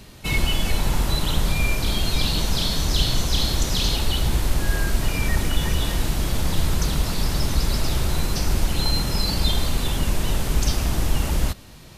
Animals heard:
Chestnut-sided Warbler, Hermit Thrush, Ovenbird, Red-eyed Vireo, Winter Wren, Yellow-bellied Sapsucker